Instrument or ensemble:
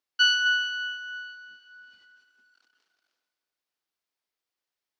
psaltery